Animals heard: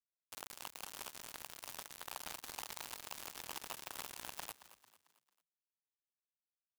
Mourning Dove, Yellow-rumped Warbler